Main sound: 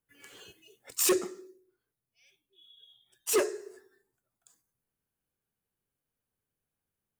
sneeze